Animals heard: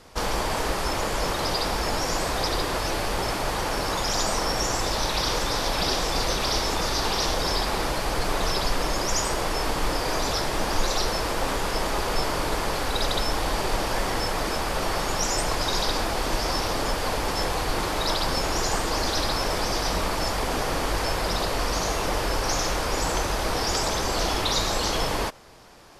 Cabanis's Wren